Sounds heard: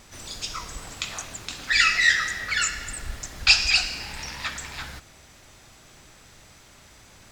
bird vocalization and bird call and bird song, bird, wild animals, animal